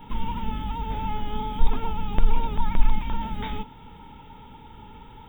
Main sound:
mosquito